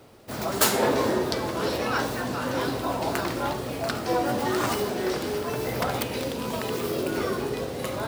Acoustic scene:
crowded indoor